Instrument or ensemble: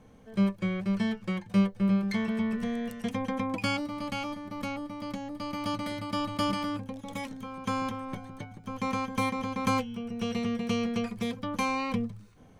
acoustic guitar